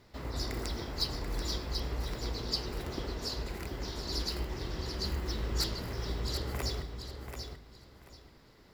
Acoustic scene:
park